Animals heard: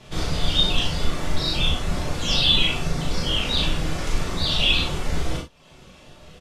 Ovenbird, Red-eyed Vireo